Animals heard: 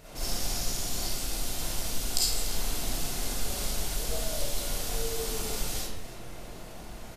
Mourning Dove, Northern Parula